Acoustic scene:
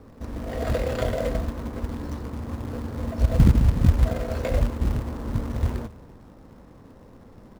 residential area